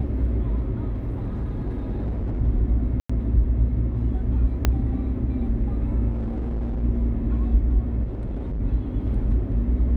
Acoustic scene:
car